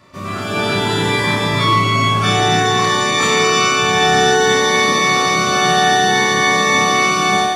Tokyo - Ueno Park Organ
An organ being played in Ueno Park as part of a Saturday afternoon religious ceremony. Has some general park ambience. Recorded in May 2008 on a Zoom H4. Unprocessed apart from a low frequency cut.